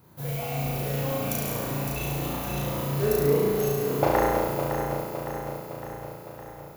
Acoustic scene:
restaurant